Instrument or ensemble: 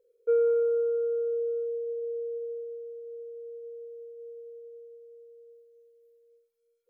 hand chimes